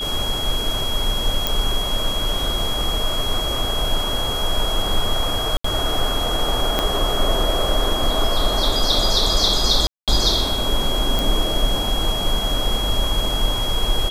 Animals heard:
Blue-headed Vireo, Ovenbird